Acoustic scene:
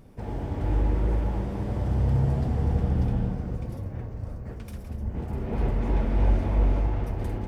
bus